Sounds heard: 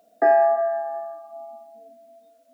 gong, percussion, musical instrument, music